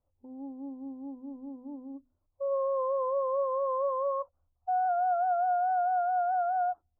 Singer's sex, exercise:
female, long tones